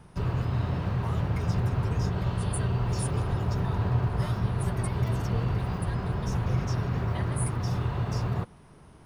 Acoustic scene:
car